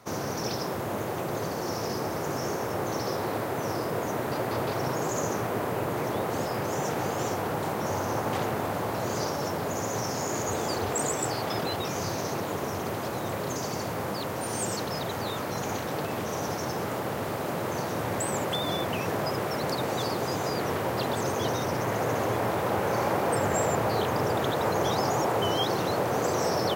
20180221 windy.forest
Pine forest ambiance, with wind on trees, bird tweets (Warbler, Serin) and some insects. Sennheiser MKH 60 + MKH 30 into Shure FP24 preamp, Tascam DR-60D MkII recorder. Decoded to mid-side stereo with free Voxengo VST plugin
ambiance, field-recording, south-spain